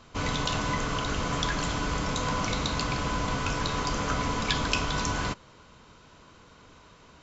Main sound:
pump